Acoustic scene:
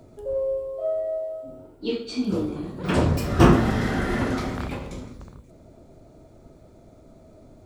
elevator